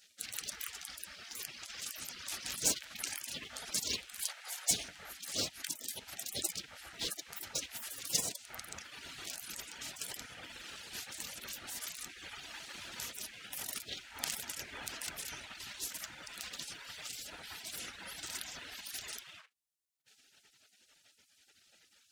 Tape FastForward
Sound of c-tape played while rewind.
c-tape, fast-foward, casette, tape